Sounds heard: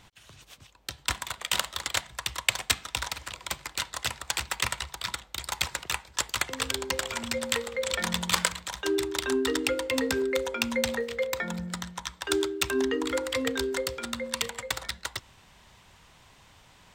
keyboard typing, phone ringing